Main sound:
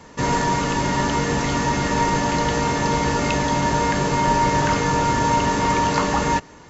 pump